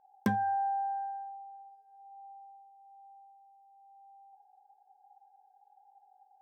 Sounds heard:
acoustic guitar, guitar, plucked string instrument, musical instrument, music